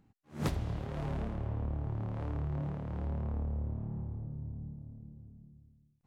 Big cinematic hit as requested by user werty12435.
Big, Huge, Effect, Hit, Dark, Impact, Sfx, Synth, Scifi, Cinematic